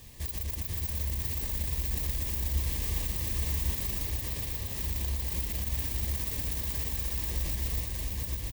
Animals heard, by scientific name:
Vichetia oblongicollis